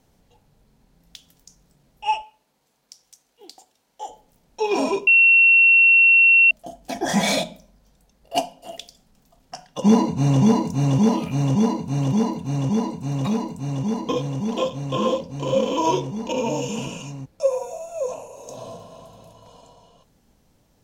Slit Throat
I used dripping water for the blood effect.
sfx, soundeffect, troat-slice